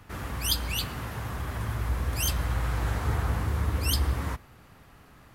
Birds and City Ambience
Recorded outside The White Lotus Lounge Meditation Center on a rainy day.
Enjoy!